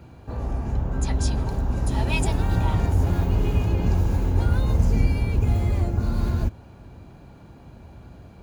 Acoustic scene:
car